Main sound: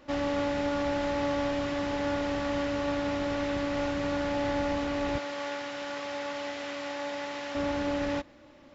fan